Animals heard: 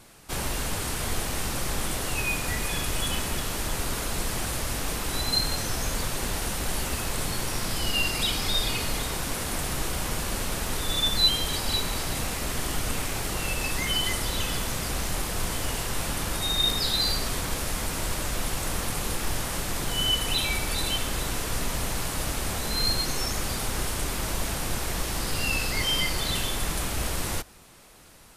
Hermit Thrush, Hermit Warbler, Orange-crowned Warbler